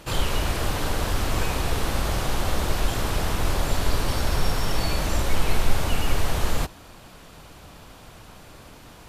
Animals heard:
Black-throated Green Warbler, Red-eyed Vireo